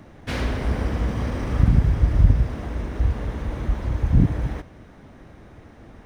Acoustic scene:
street